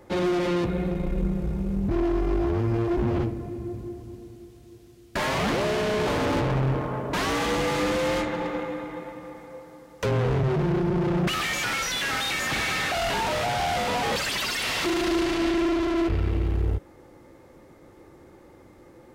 Circuit 7 - Synth 3
Synth Loop
124 BPM
Key of F Minor
hardware, synthesizer, noise, lofi, bass, downtempo, electronic, experimental, industrial, beat, ambient, psychedelic, loop, dance, oregon, dark, analog, music, evolving, electronica, percussion, sample, digital, synth, processed, portland